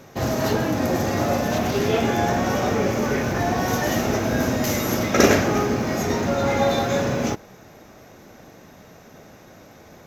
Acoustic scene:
crowded indoor